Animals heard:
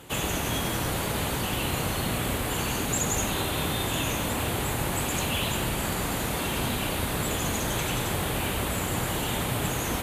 Black-capped Chickadee, Red-eyed Vireo